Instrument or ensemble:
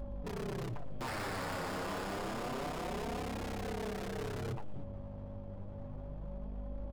electric guitar